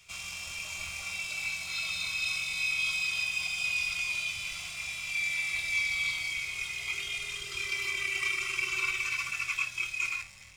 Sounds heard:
engine